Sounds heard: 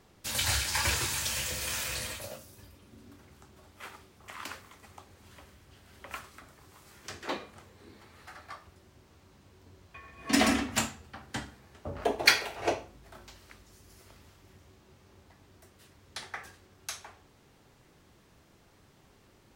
footsteps, microwave, running water